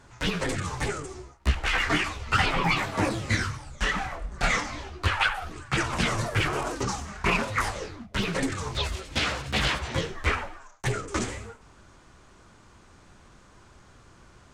lazer gun battle
this gun battle will be GREAT for those fights that need that STRWRS touch. Made using fl studio plugins so load up and Keep Your Head Down
lazers, weapons